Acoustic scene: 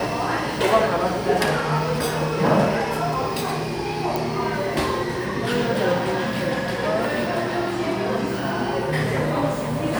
cafe